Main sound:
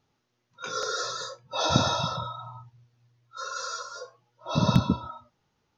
sigh